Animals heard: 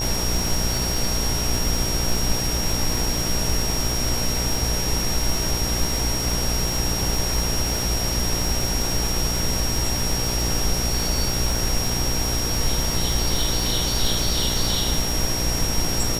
Black-throated Green Warbler, Ovenbird